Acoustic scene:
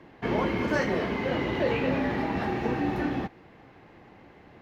subway